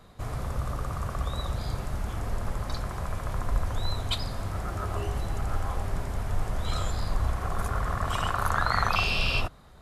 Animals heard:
Common Grackle, Eastern Phoebe, Red-winged Blackbird, unidentified bird